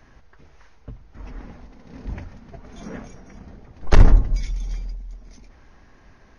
OPEN TRUCK DOOR & START
(Update-June 15th, 2022. The truck is still running strong). :-) This is my Ford Ranger with a 170 V-6. I enter, shut the door, put in key, click seat belt, put tranny in neutral, pump gas, start and warm it up a bit. Thanks. :^)
belt, door, ignition, Opening, seat, truck